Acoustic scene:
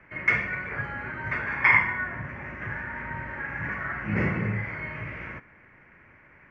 crowded indoor